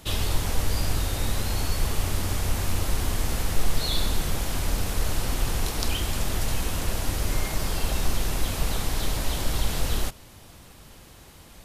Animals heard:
Eastern Wood pewee, Hermit Thrush, Ovenbird, Red-eyed Vireo